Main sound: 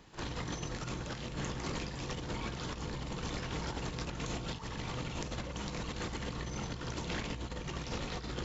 pump